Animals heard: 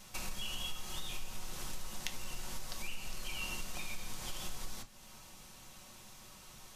American Robin